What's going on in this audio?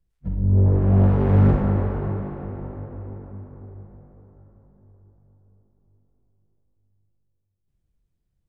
Entirely made with a synth and post-processing fx.